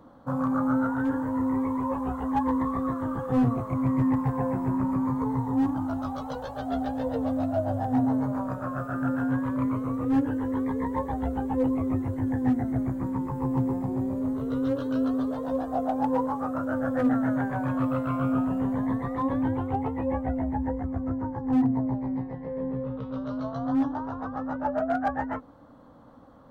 3-40min drone
Drone Made with Ableton 3.40 long